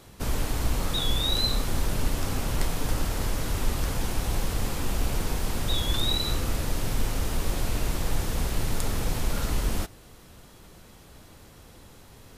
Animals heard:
American Crow, Eastern Wood pewee